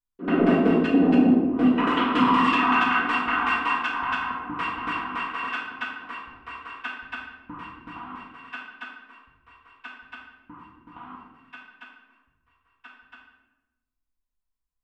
Flower loop 80 bpm 7
Since I really liked his description I had to pay him an honour by remixing this samples. I cutted up his sample, pitched some parts up and/or down, and mangled it using the really very nice VST plugin AnarchyRhythms.v2. Mastering was done within Wavelab using some EQ and multiband compression from my TC Powercore Firewire. This loop is loop 7 of 9.
rhithmic, groove, 80bpm, loop